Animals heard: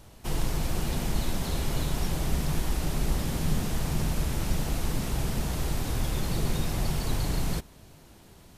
Ovenbird, Winter Wren